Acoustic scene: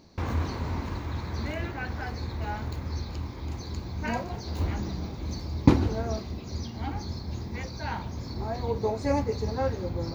residential area